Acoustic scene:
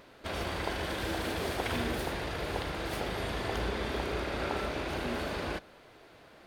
street